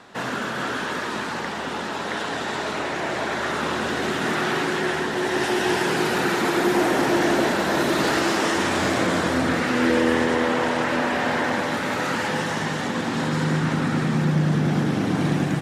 Road Noise 2
A busy highway in a city